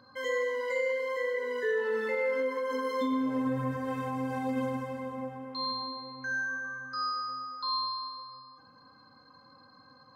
10 seconds Loop #2
Fantasy loop made in FL Studio.
2019.
intro, mystic, music, fairy, santa, synth, cute, effects, magic, victory, mystery, christmas, music-box, magical, 10-seconds, enchantment, thriller, loop, fantasy, gloom, mystical, xmas